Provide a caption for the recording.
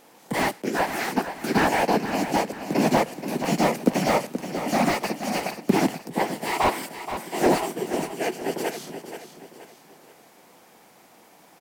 Handwriting, Speedball C2 calligraphy nib on ordinary copy paper. Recorded from a close distance, filtered at 200Hz to remove excess bass. Recorded by Mathias Rossignol.